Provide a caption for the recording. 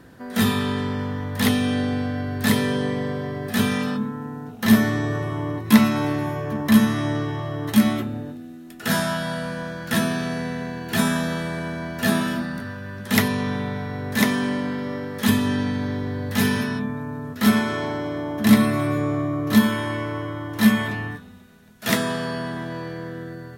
Three chords of a guitar played repetedly